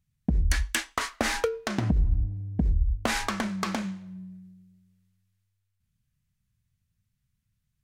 Trap Beat 130bpm
A trap beat made with XLN Addictive Drums in FL Studio 10. 22/10/14
130bpm, addictive, loops, beat, bpm, 130, trap, drums